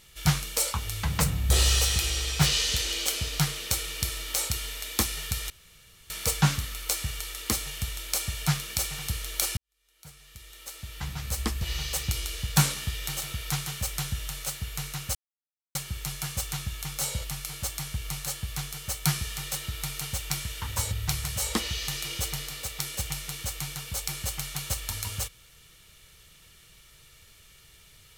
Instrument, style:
drum kit, latin